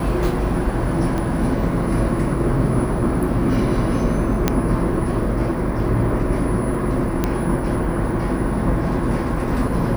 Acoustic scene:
elevator